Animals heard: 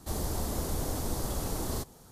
Red Squirrel